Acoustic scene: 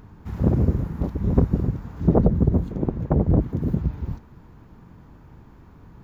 street